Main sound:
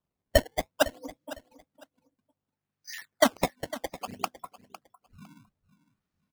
laughter